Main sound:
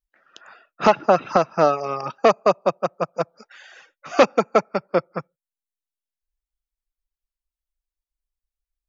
laughter